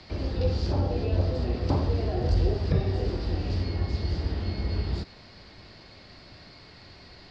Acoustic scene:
restaurant